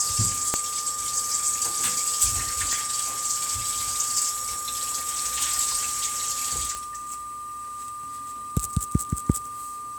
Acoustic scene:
kitchen